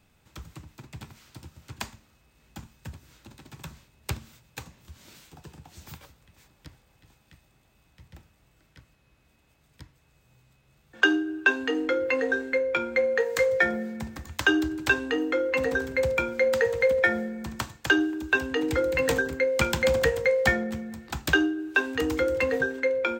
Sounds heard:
keyboard typing, phone ringing